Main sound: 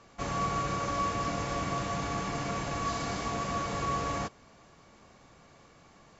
fan